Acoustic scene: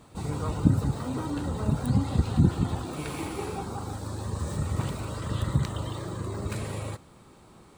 residential area